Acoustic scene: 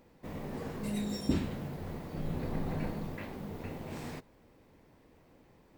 elevator